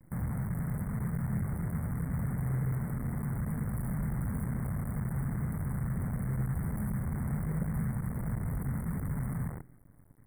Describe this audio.
Walla from a Medellin's metro station in a calm day Stereo. Recorded with Zoom H3-VR.